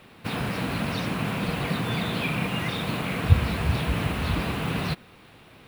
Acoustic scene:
park